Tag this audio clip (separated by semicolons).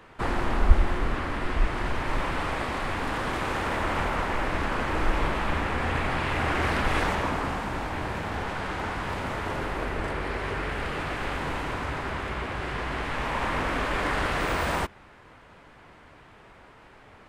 2012; bridge; cars; noise; Omsk; roar; rumble; Russia